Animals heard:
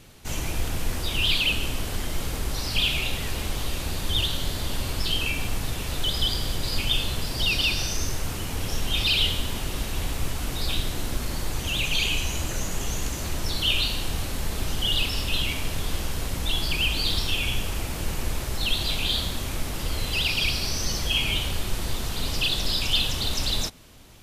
Black-and-white Warbler, Black-throated Blue Warbler, Ovenbird, Red-eyed Vireo